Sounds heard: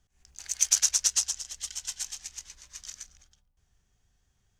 rattle, rattle (instrument), percussion, musical instrument, music